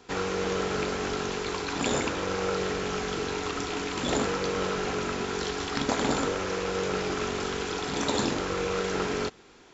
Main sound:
pump